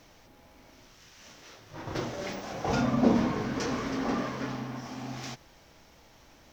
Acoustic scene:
elevator